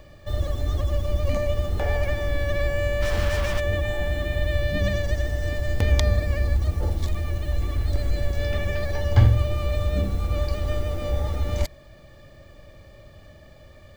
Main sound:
mosquito